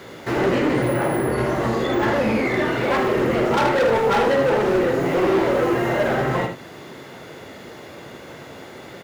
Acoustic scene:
cafe